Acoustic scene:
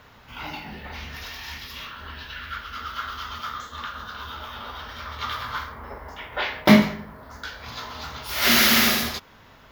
restroom